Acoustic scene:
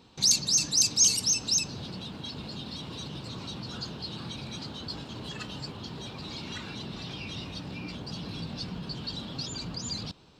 park